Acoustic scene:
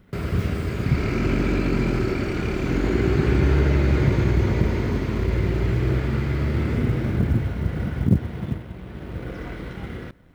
street